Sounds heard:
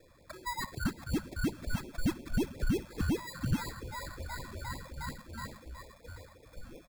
gull and seagull, wind, bird, wild animals, animal